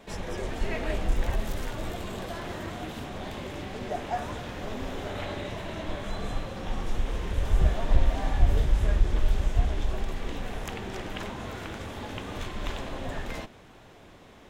Sounds of passers by in a french small town. There are sounds music, which is a sound check for a concert being setup in a nearby square.
talking, music